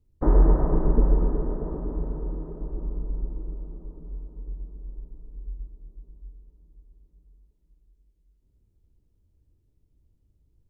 ogun-widewhizz
sound percussion made with virtual synthesiser